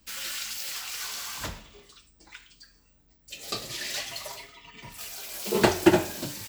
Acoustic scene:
kitchen